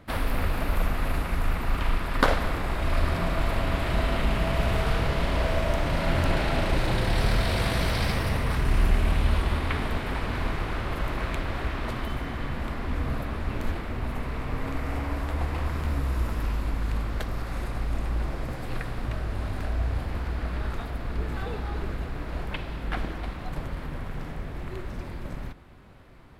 Content warning
Place de la Reunion,
normally a very lively place....
has been very quite...with some guy yelling out of the window.
My recordings is just after the daily applause for the people who help in these hard days of covid 19
n.b. this is a BINAURAL recording with my OKM soundman microphones placed inside my ears, so for headphone use only (for best results)